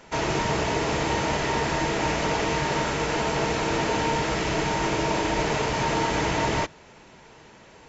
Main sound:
fan